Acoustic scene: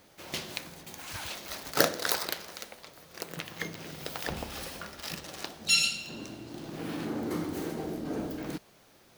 elevator